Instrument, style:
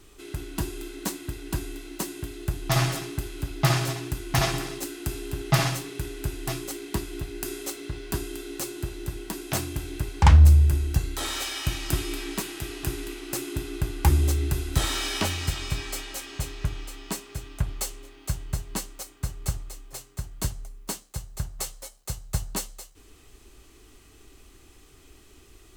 drum kit, latin